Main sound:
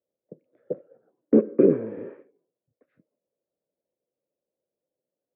throat clearing